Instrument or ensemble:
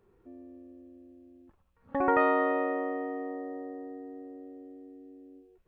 electric guitar